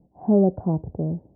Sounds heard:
female speech and woman speaking, human voice, speech